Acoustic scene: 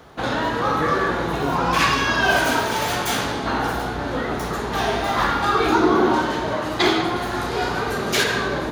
restaurant